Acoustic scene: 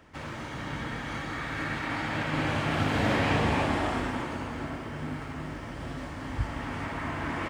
street